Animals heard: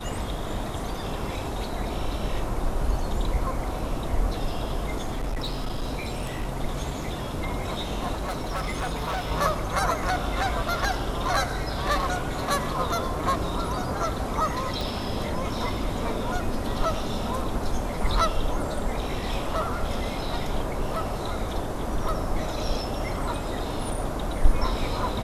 Brown-headed Cowbird, Canada Goose, Red-winged Blackbird